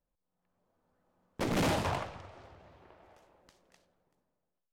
2nd explotion recorded for a conceptual artist, less reverb/ 2da explosion grabada para una artista conceptual, tiene menos reverb.
bomb, boom, detonation, explosive, explotion